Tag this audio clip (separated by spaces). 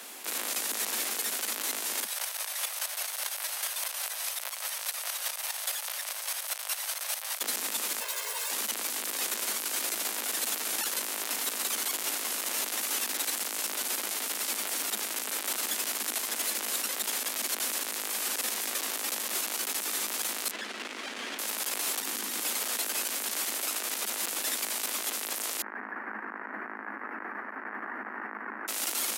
3 nordlead